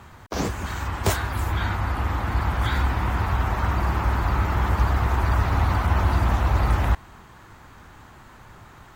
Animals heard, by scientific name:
Gryllus pennsylvanicus